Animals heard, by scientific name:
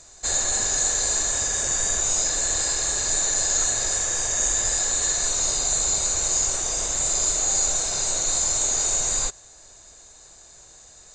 Phyllomedusa distincta